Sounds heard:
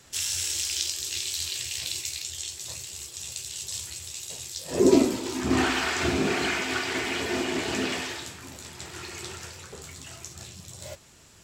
running water, toilet flushing